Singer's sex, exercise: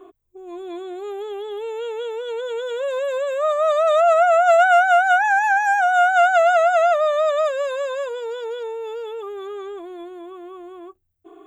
female, scales